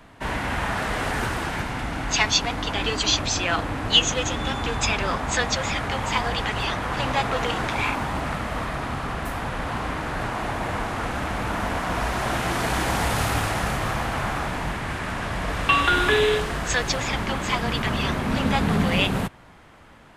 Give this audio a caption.
Pedestrian Crossing Seoul
Talking traffic lights recorded near the Seoul Arts Centre, South Korea.